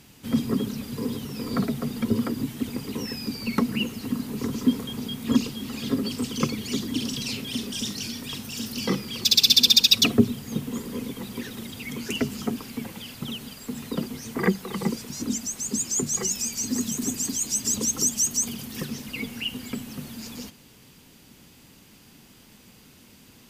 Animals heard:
Mariqua Sunbird, Nubian Woodpecker, Red-cheeked Cordonbleu, Rufous Chatterer, White-browed Sparrow-Weaver